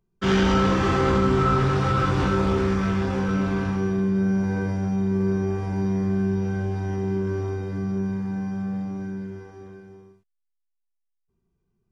Broken Transmission Pads: C2 note, random gabbled modulated sounds using Absynth 5. Sampled into Ableton with a bit of effects, compression using PSP Compressor2 and PSP Warmer. Vocals sounds to try to make it sound like a garbled transmission or something alien. Crazy sounds is what I do.
pads, glitch, artificial, soundscape, atmosphere, industrial, synth, evolving, cinematic, drone, samples, granular, texture, horror, loop, electronic, vocal, experimental, space, ambient, pack, dark